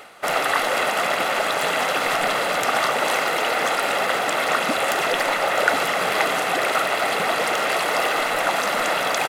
waterflow loop
to my surprise I found that vivid rushing watersound seems to be loopable at any moment of the recording. (recording 3 of 3)
creek, nature, finland, liquid, stream, river, relaxing, water